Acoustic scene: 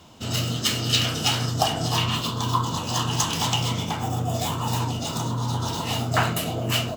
restroom